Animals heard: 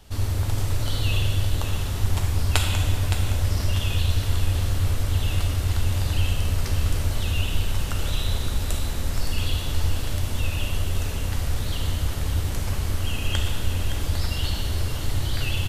Red-eyed Vireo